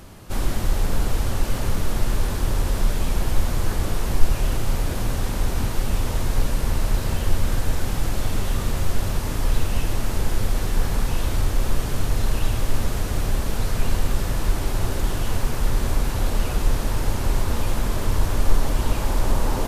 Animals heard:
Red-eyed Vireo